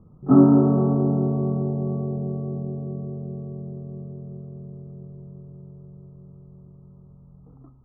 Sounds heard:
acoustic guitar, strum, guitar, plucked string instrument, musical instrument, music